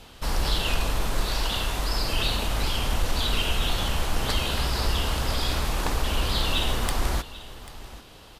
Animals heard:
Red-eyed Vireo